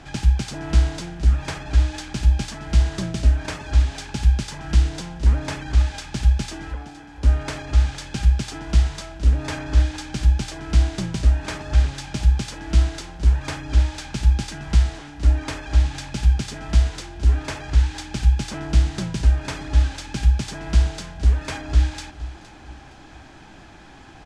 House loop patterns combined
Made in FL11, not too complicated to cut and mangle.